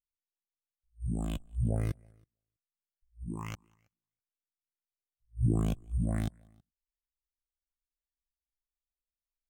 Dubstep Wobble #1
Dirty dubstep-style wobble made with Minimonsta VSTi. cheers :)
bass, delay, gritty, reverb, wobble